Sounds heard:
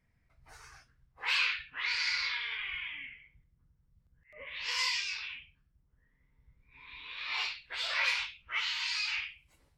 cat, domestic animals and pets, animal